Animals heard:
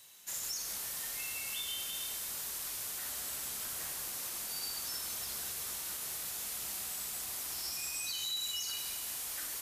Hermit Thrush, Northern Parula